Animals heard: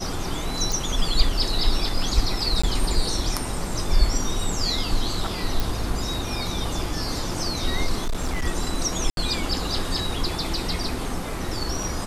House Wren, Rufous-collared Sparrow